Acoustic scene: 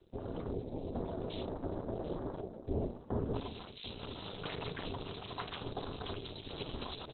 kitchen